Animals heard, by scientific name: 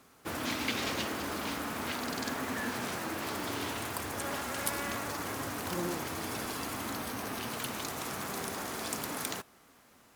Albarracinia zapaterii